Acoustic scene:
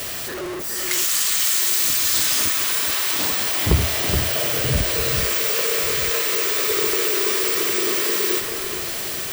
restroom